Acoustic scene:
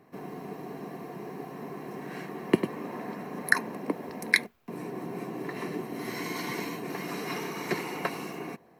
car